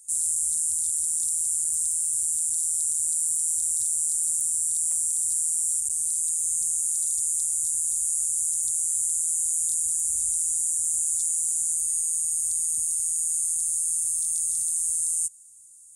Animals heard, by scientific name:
Diceroprocta eugraphica